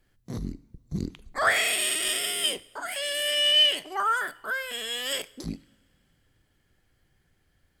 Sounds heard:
livestock and farm animals and working animals, animal